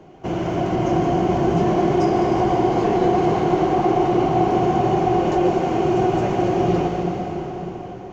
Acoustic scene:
subway